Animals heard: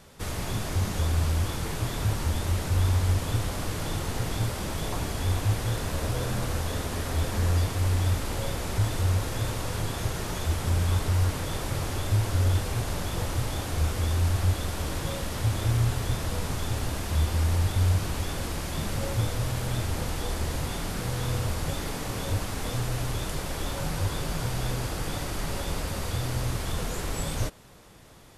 Chestnut-capped Brushfinch